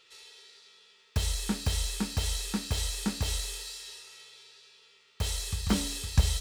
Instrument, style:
drum kit, rock